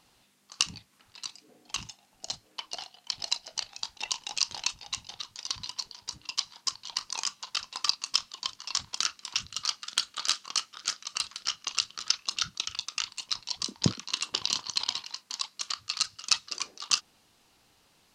Nutshake WET
This is me shaking 5 hazelnuts in my hands. Sounds a bit like dice. There is a unprocessed version of this recording as well.